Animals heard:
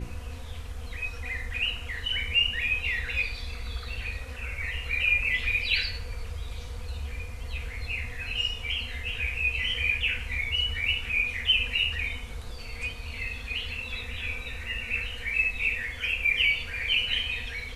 Hawaii Creeper, Red-billed Leiothrix